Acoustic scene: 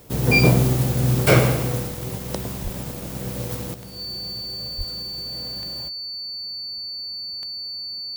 elevator